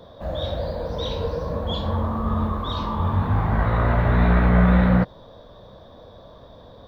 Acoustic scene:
residential area